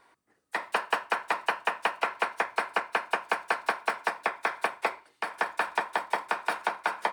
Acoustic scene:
kitchen